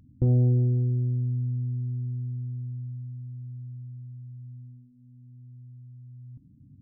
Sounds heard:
bass guitar, guitar, plucked string instrument, musical instrument, music